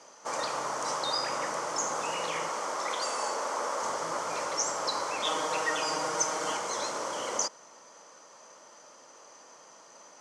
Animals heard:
Gray Catbird